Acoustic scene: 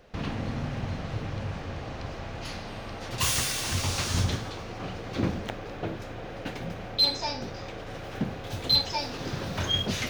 bus